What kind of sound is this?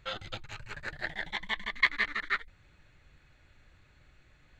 happy.monkey.08
daxophone, friction, idiophone, instrument, wood